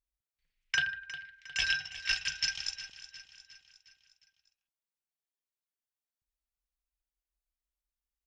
Ice In A Glass
Ice dropped in a tall, glass. Shotgun mic placed at a closed distance and aimed around the bottom of the glass.
foley, ice